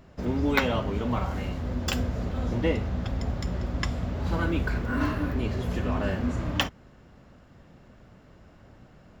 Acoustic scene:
restaurant